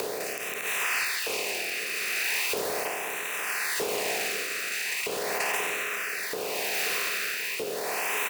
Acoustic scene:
elevator